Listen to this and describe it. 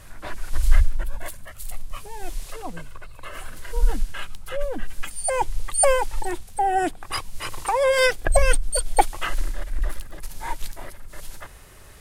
Dog whining
Miked from 6-18" distance.
Outdoor setting, following dog's snout as closely as possible with mic.
whining, field-recording, outdoors, Animal, dog